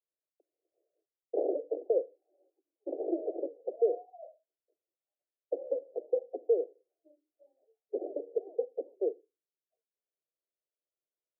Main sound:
cough